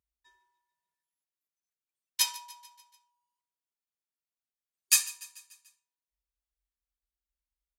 African metal blade for farming
Some impacts made with a African metal blade used for farming and a piece of rock.
rock, Impacts, metal